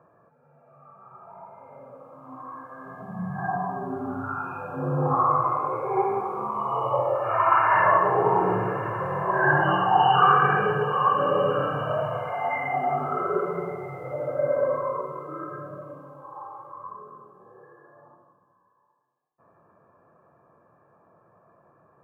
This sound was created by taking a recording of a bath emptying, slowing it down and running it through several passes of aggressive noise reduction. Processed in Cool Edit Pro.
noise-reduction, underwater